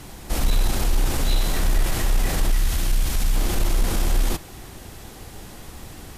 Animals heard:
American Robin